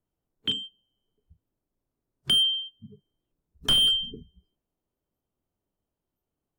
a wind chime